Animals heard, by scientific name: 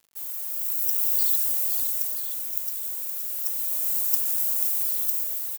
Saga hellenica